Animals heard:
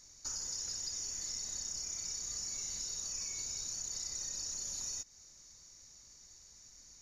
Black-faced Antthrush, Gray Antwren, Gray-fronted Dove, Hauxwell's Thrush, Thrush-like Wren